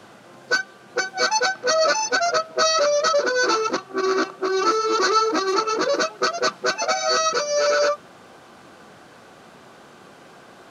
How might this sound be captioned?
Lu Xun Park Harmonica - Shanghai
Lu Xun Park in the Hongkou area of Shanghai is the traditional place for aspiring musicians to gather and practice. Recorded here is a fine example of harmonica playing, Shanghai, People's Republic of China.
practice, musician, echo